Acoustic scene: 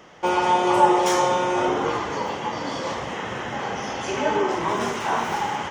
subway station